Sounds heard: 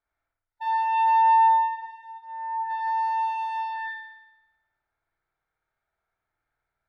wind instrument and woodwind instrument, musical instrument, music